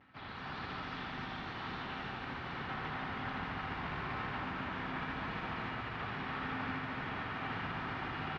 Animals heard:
Ovenbird